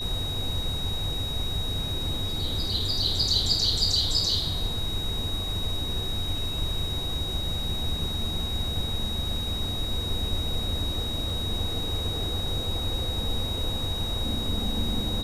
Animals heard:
Ovenbird